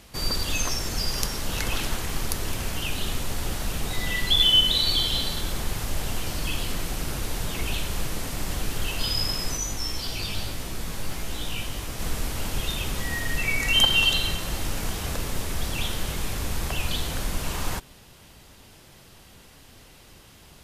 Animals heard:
Hermit Thrush, Red-eyed Vireo